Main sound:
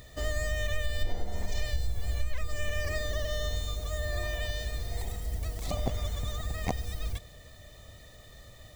mosquito